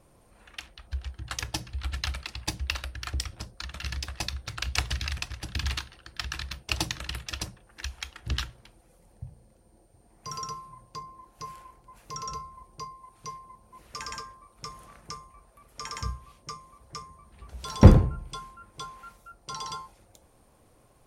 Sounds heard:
keyboard typing, phone ringing, wardrobe drawer open close